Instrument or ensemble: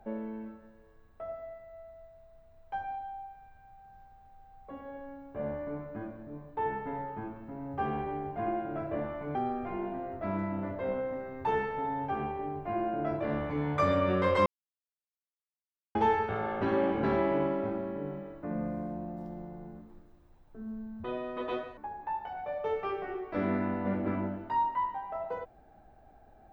solo piano